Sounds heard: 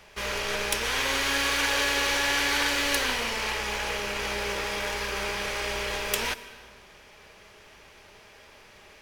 domestic sounds and home sounds